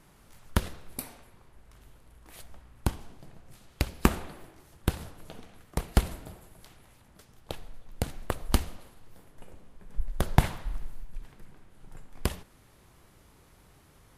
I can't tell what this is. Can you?
boxing with bag
Boxing with training bag in gym. this is a solo boxer practicing in a large room recorded with a zoom H4n used as you want.